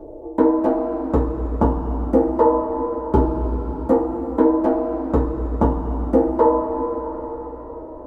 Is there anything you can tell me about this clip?
djembe grooves fanga2 120bpm
This is a basic Fangarhythm I played on my djembe. Recorded at my home.
africa, djembe, rhythm, percussion, drum, ghana